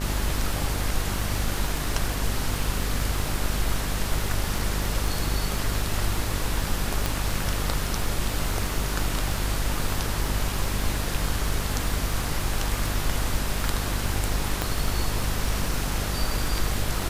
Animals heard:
Black-throated Green Warbler